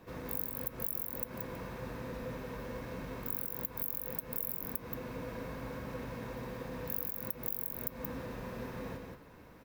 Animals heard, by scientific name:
Barbitistes ocskayi